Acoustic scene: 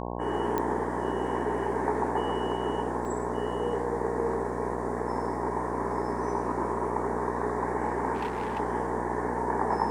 street